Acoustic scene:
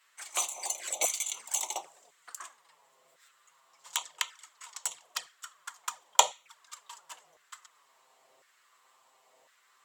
kitchen